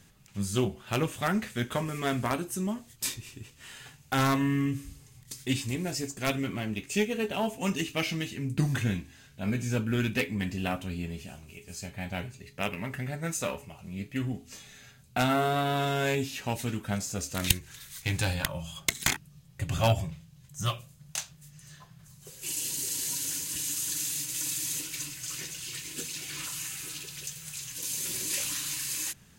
Bathroom wash face
Someone washes his face in a bathroom.